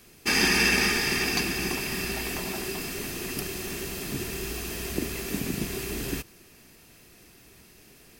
Turning on and off the faucet of my bathtub rather slowly. Recorded with a Cold Gold contact microphone into a Zoom H4.
bath, contact, faucet, flow, liquid, tub, water